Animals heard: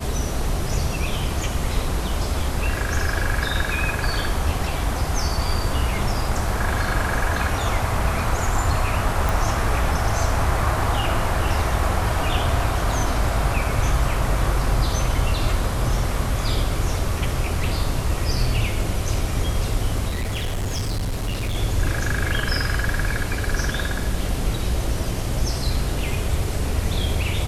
Gray Catbird, Hairy Woodpecker, unidentified bird